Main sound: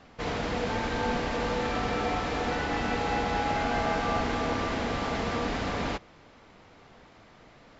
fan